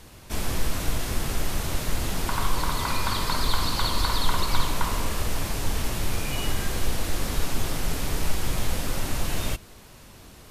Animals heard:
Ovenbird, Wood Thrush, Yellow-bellied Sapsucker